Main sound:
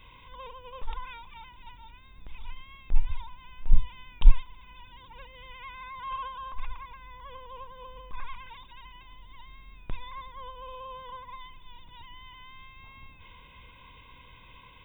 mosquito